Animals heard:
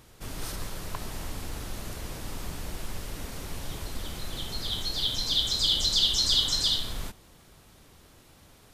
Ovenbird